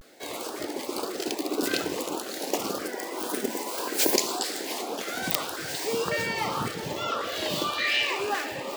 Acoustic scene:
residential area